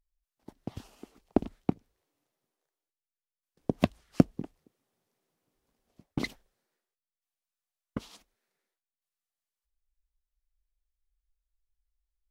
child footsteps (Foley) wearing sneakers and walking on wood.
KM201-> ULN-2.